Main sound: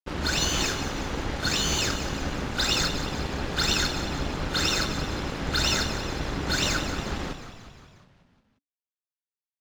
slide rail